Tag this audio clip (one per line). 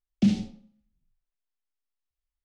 kit
fat
realistic
god
drum
snare